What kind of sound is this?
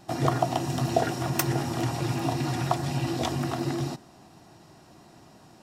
Brewing coffee at home. Recorded with a Zoom H5.